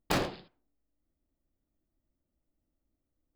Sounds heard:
explosion